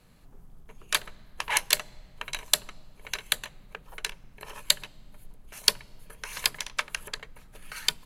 tafelvoetbal cijfers
football-game, home, house-recording, indoor, room